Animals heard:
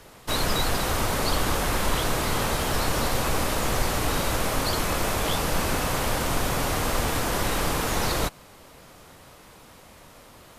Dusky Flycatcher